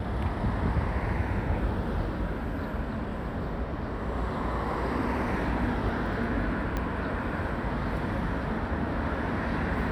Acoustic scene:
residential area